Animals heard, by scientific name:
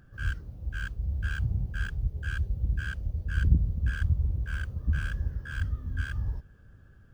Neocurtilla hexadactyla